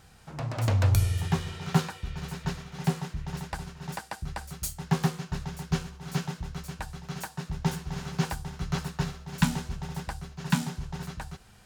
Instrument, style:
drum kit, latin